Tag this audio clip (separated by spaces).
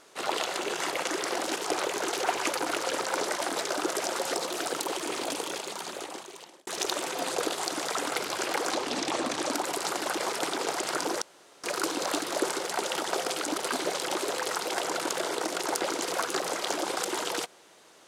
ambiance field-recording fountain park water